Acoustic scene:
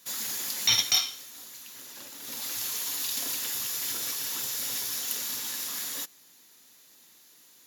kitchen